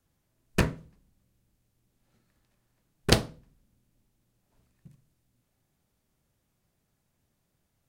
Hand body impact on tile, porcelain, bathroom sink
Hand impact on porcelain sink
body, hit, porcelain, hand, bathroom, impact, sink, tile